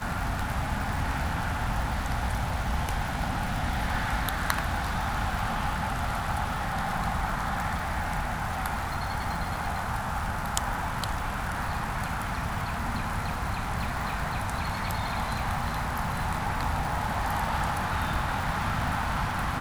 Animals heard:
American Robin, Blue Jay, Northern Cardinal